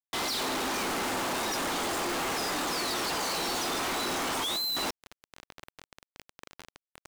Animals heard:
Rufous-collared Sparrow